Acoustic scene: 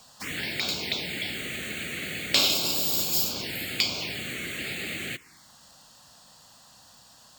restroom